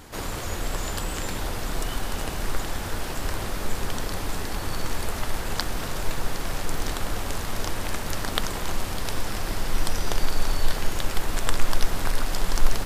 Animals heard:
Black-throated Green Warbler, Blackburnian Warbler, Purple Finch